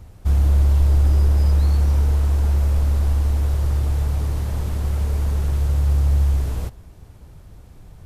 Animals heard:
Black-throated Green Warbler